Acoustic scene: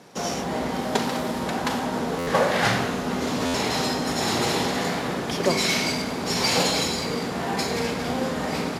cafe